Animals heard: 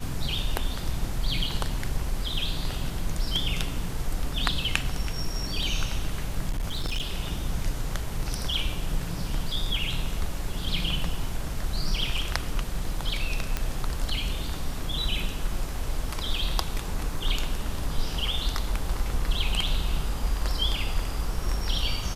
Black-throated Green Warbler, Pine Warbler, Red-eyed Vireo